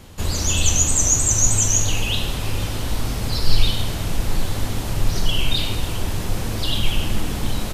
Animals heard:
Black-and-white Warbler, Red-eyed Vireo